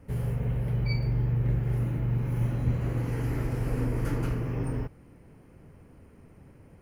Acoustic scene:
elevator